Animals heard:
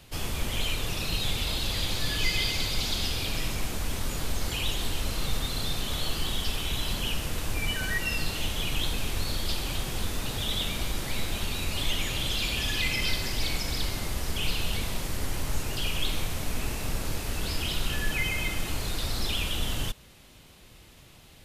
Blackburnian Warbler, Eastern Wood pewee, Ovenbird, Red-eyed Vireo, Rose-breasted Grosbeak, Veery, Wood Thrush